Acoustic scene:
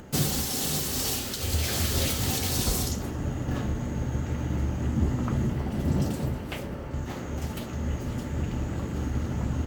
kitchen